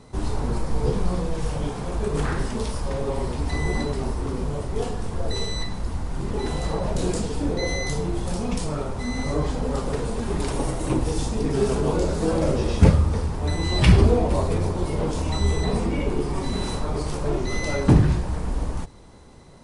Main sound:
speech